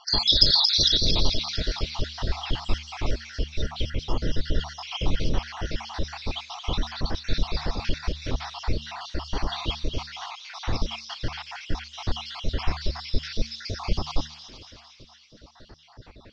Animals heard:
Eastern Chipmunk, Ovenbird, Red Squirrel, Red-eyed Vireo